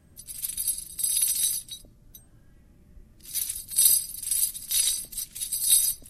Real sound recording of raising and lowering a metal chain onto concrete. Speed of movement varies.